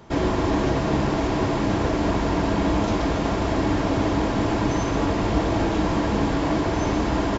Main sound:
fan